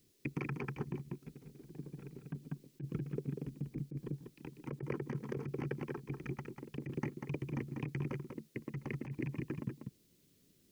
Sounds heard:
computer keyboard, typing, domestic sounds and home sounds